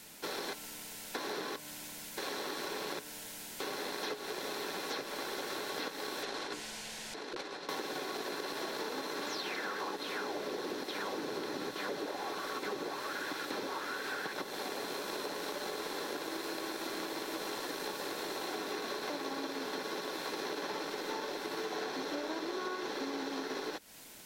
Radio annoyance
annoyance, electricity, error, futz, human, looping, medium, noise, radio, seamless, static, tempo, tune, tunning, voice